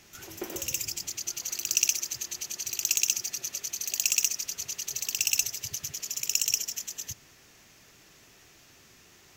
Night sounds in an Indian forest
ambience, location, sound